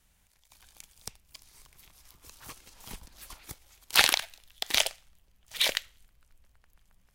breaking bones
Sweet red peppers recorded using a RODE NT2-A condenser microphone into a Focusrite Scarlett 2i2 audio interface.
Perfect for horror/fighting scenes.
bone, bones, break, breaking, death, flesh, gore, horror, kill, peppers, vegetable